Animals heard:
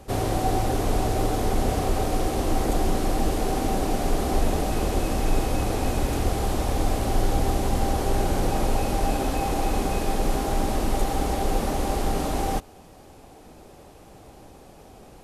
Tufted Titmouse